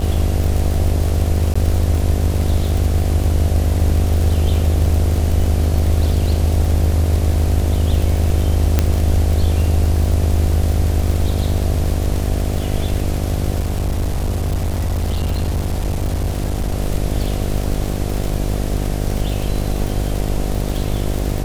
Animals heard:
Red-eyed Vireo